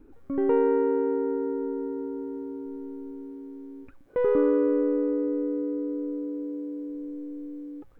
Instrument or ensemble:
electric guitar